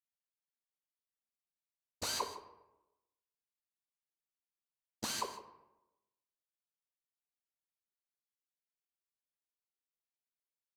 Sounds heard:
drill, power tool, tools